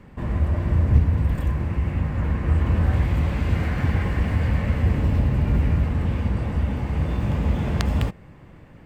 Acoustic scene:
bus